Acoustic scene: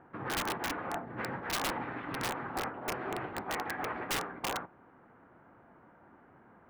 kitchen